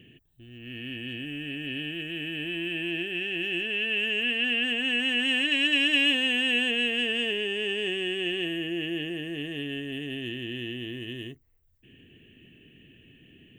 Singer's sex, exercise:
male, scales